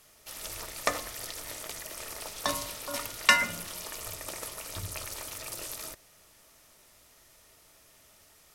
Skillet Cooking
Oil and garlic sizzling in a frying pan
cook, cooking, food, fry, frying, oil, pan, sizzle, sizzling